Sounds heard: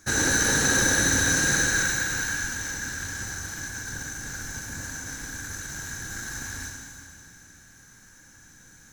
fire